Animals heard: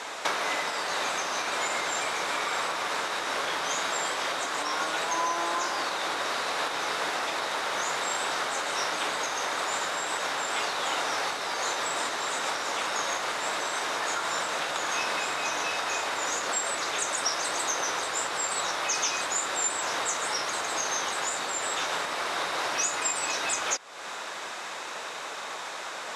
Green Jay, Steely-vented Hummingbird